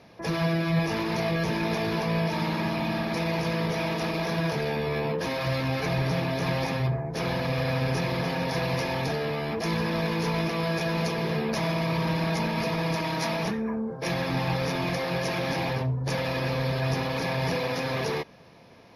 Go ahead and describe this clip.
Slow Creepy Rock Louder Version
Slow creepy rock I created original with Gibson Les Paul Electric guitar. I made for games or videos can be looped.
electric-guitar, game, guitar-music, music, original, streaming, video